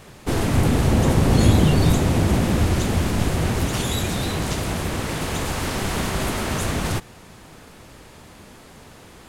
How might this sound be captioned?
Storm from balcony
Field recording of severe storm in Australia. Torrential rain, wind, thunder from sheet lightning. Rainbow lorikeets shelter nearby and call to each other. Recorded from balcony using Zoom H4n Pro
balcony, birds, lightning, rain, storm, thunder, thunder-storm, thunderstorm, weather, wind